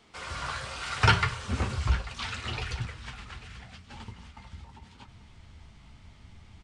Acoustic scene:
kitchen